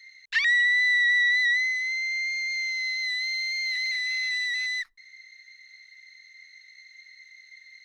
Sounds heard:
screaming, human voice